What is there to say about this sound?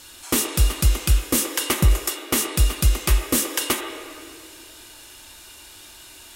A slow dnb beat @120bpm... pulse !